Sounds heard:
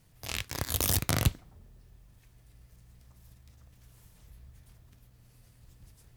tearing